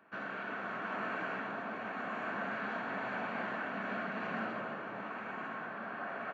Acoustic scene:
street